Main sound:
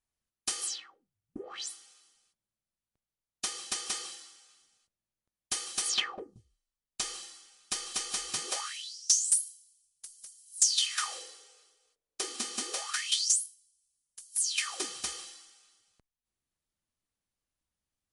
drums